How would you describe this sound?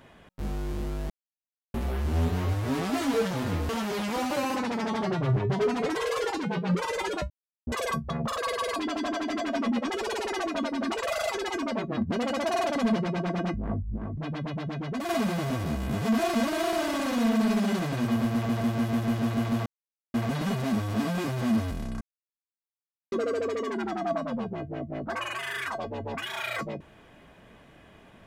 Angry Wobbles
angry, Blah, dubstep, Ex, rant, Wife, wobble